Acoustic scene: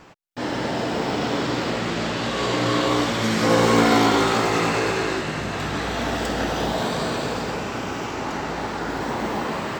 street